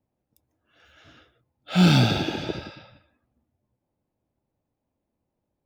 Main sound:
sigh